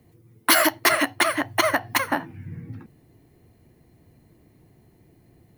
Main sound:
cough